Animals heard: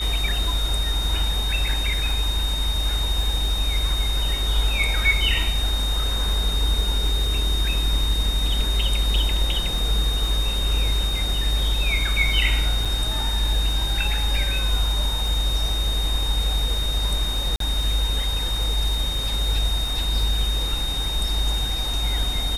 Common Bulbul, White-browed Robin-Chat